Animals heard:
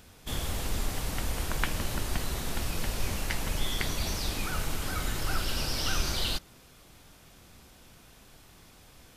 American Crow, Black-throated Blue Warbler, Chestnut-sided Warbler, Ovenbird, Pine Warbler, Veery, Yellow-bellied Sapsucker